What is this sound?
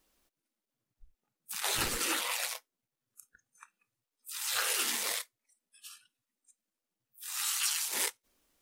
Tearing paper/clothes Sound
destroy, tearing, tearing-apart